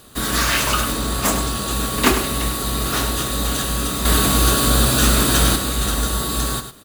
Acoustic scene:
kitchen